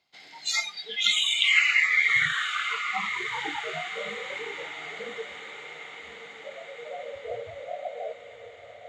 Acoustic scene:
restroom